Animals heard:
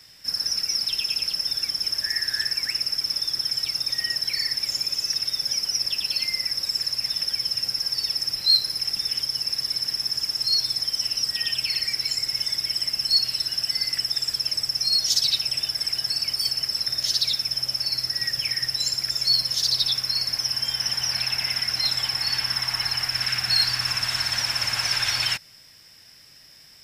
Rattling Cisticola, Red-backed Scrub-Robin